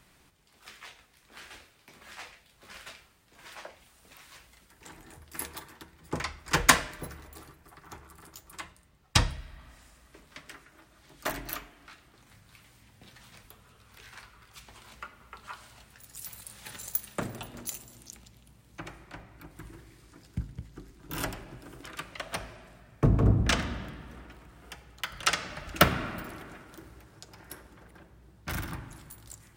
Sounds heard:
door open close, footsteps, keychain